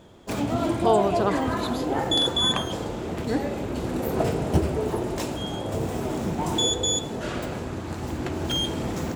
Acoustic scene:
subway station